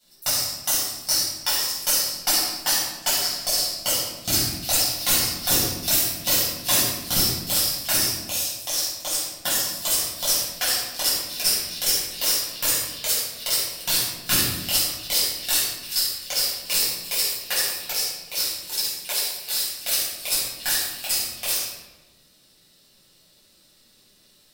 Battery hitting Vitamin bottle with few vitamins left
MTC500-M002-s14, sounds